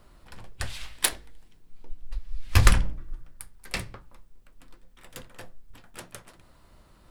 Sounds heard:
slam, door, domestic sounds and home sounds